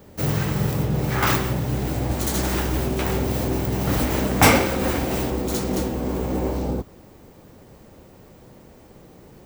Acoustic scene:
elevator